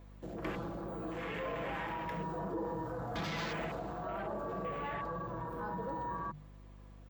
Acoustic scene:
cafe